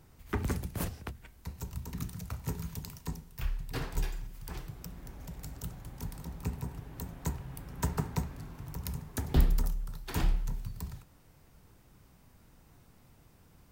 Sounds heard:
keyboard typing, window open close